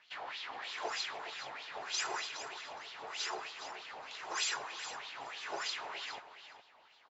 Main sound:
slide rail